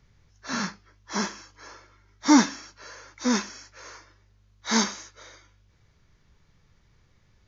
Hard Breathing / Painful
Heavy breathing. Man in pain or with a heart attack.